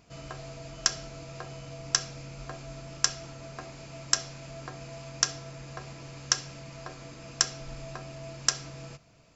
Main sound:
valve